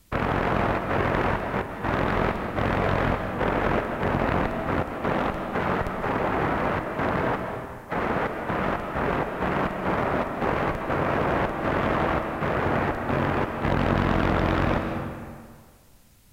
This is me searching radio stations from medium and shortwaves. Recorded straight from my radio headphone output to Zoom h1n. No editing.